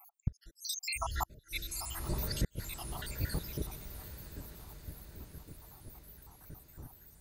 Doctor Strange Magic Circle Shield Sound Effect made from FL software copying the ones from the marvel movies